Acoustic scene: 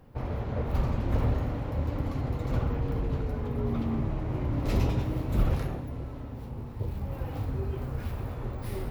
bus